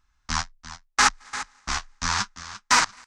People....We've got a dance emergency...Recorded at 174.372bpm.
dance, synthesized